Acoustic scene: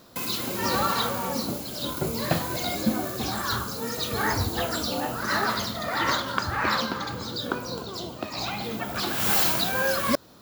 residential area